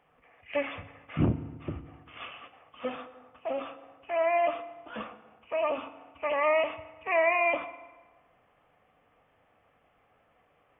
Dog Whining
This is my dog Martino whining for a milkbone. You can also use it for monster sounds or other creatures.